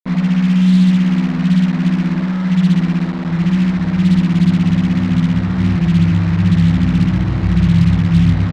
drone-bell-ambience-glitchy
Glitchy drone ambience with layered bells.
ambient, atmospheric, background, meditation, noise, soundscape, spiritual